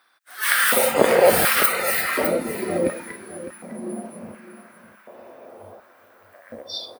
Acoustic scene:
elevator